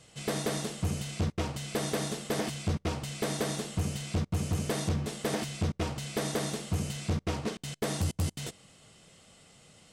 variation of "apox-A" : vst slicex reconstuct sample" and soundforge 7 for edition